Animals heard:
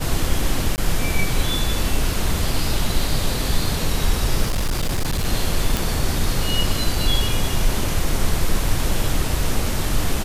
Hermit Thrush, Ovenbird, Winter Wren